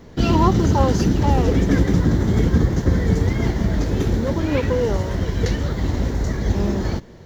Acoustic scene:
residential area